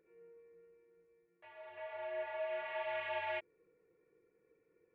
bunch of sounds made in albino ,synth1, massive